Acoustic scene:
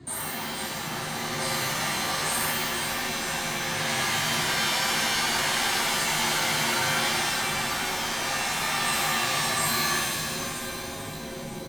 subway